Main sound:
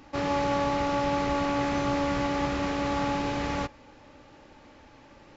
fan